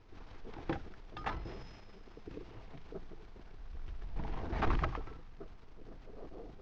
Gate to outdoor horse pen opens and closes. Gate slams shut.